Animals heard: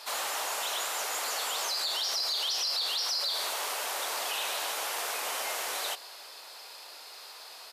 Black-and-white Warbler, Common Yellowthroat, Red-eyed Vireo